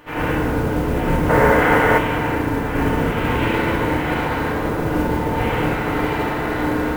Interior Wind Noise Zoom H6
I was woken up at 2am to the noise of strong wind blowing on my window. There is some rain on the window at the beginning that dies off fairly soon.
Used my trusty Zoom H6 stereo attachment to quickly catch something before it died down.
I have used a little treatment to roll off the hiss in the top end but this hasn't made too much of an impact on the overall sound.
wind, interior, sfx, weather